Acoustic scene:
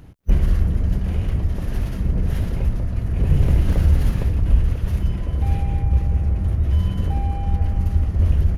bus